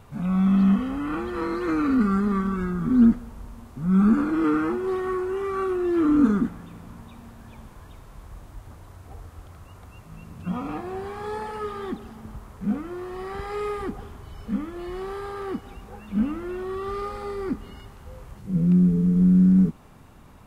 Mooing Cows, Sad, Upset
Heard some cows across my street mooing at each other. They sounded sad and/or upset. Recorded on the Zoom H4N. Edited in Reaper to remove dead air/movement/excessive wind and EQ'd some of the high frequency noise out.
ambience, animal-sound, Birds, Cow, Moo, Mooing, nature, Outdoors, sad